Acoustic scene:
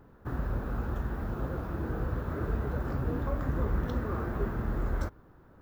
residential area